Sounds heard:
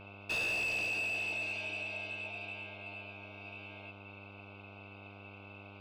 crash cymbal, cymbal, percussion, musical instrument, music